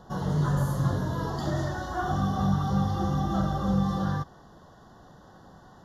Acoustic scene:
cafe